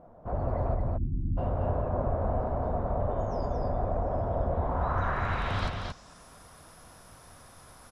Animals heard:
Red-winged Blackbird, Song Sparrow